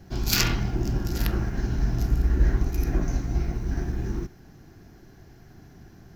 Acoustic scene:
elevator